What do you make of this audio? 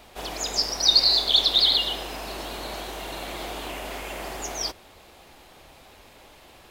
scottish morning 08
This recording was done on the 31st of May 1999 on Drummond Hill, Perthshire, Scotland, starting at 4 am, using the Sennheiser MKE 66 plus a Sony TCD-D7 DAT recorder with the SBM-1 device.
It was a sunny morning.
This is track 8.
If you download all of these tracks in the right order, you are able to burn a very relaxing CD.
birds, morning, birdsong, scotland, dawnchorus, countryside, nature, field-recording